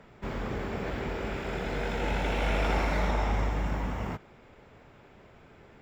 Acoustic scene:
street